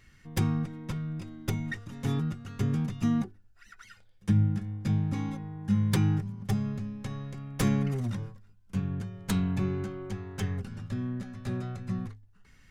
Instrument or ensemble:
acoustic guitar